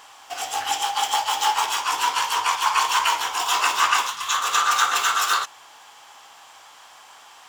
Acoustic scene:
restroom